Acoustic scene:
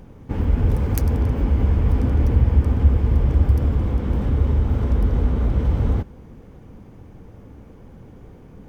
car